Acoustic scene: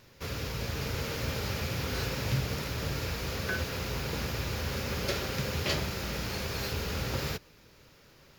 kitchen